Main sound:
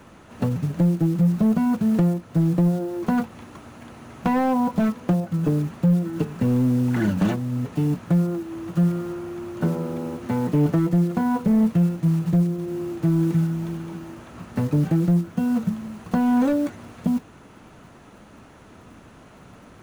guitar